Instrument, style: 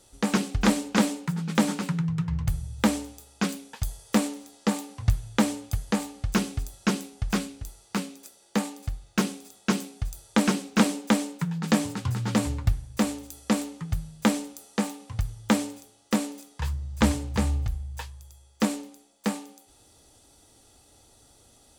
drum kit, rock